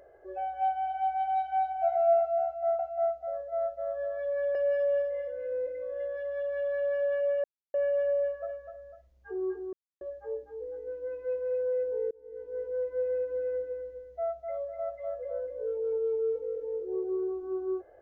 This is a brief recording of my native american flute using an echo enhancement.
native, melody, american, echo, flute